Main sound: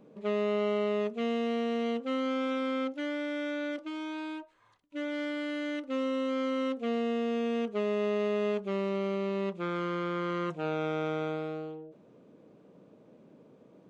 saxophone